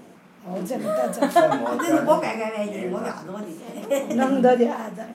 Sounds of Sunday afternoon Mahjong played by the local residents of a village near Shang Yu, Zhejiang Province, People's Republic of China. Money was definitely changing hands as the game progressed.
Sony PCM-D50